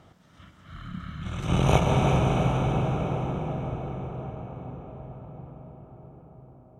Some monster sound.